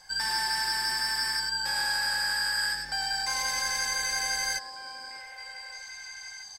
Another pause signal downloaded by 'the Seal' Boise/ID. There is need of a simultaneous intergalactic voice translator.
galaxy, news, times, SPACE, spaceship, broadcasting